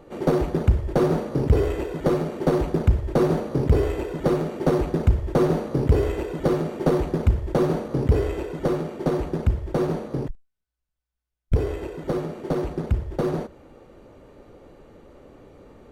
Micro Jammers Drums from 1993 by Cap Toys Inc. Removed speaker and routed into Line-In of Zoom ZH1.